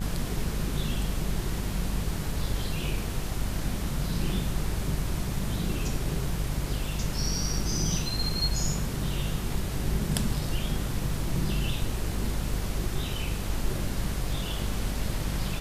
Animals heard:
Black-throated Green Warbler, Red-eyed Vireo